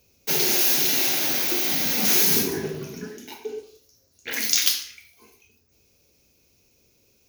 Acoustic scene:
restroom